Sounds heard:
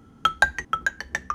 marimba and xylophone, mallet percussion, percussion, musical instrument, music